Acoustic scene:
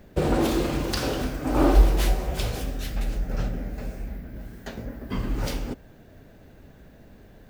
elevator